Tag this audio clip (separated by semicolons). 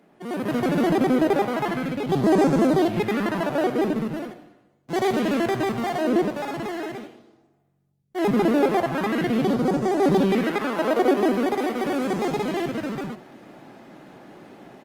BizzarreCGA; Chatter; Synthetic; Unusual; Weird